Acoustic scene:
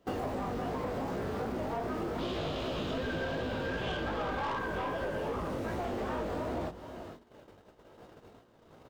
subway station